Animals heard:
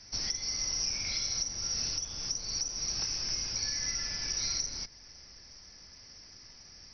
Hauxwell's Thrush, White-throated Toucan